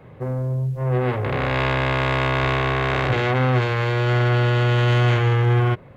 creaky door 2
A creaking wooden door (with metal hinges.) This sound is a long drawn-out low-pitched creak. Recorded in stereo using a H2n.
Creaky, closing, long, Stereo, Wooden, Creaking, low-pitched, Creak, Door, Spooky, slow, Hinges